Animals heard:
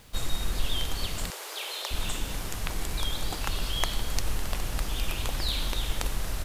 Black-capped Chickadee, Red-eyed Vireo